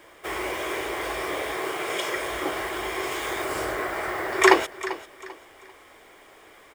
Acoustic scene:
car